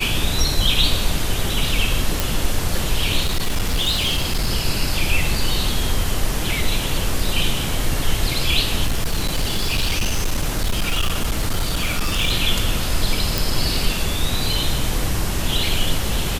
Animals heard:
American Crow, Black-throated Blue Warbler, Eastern Wood pewee, Pine Warbler, Red-eyed Vireo